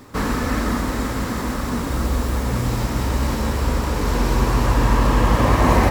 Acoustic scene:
street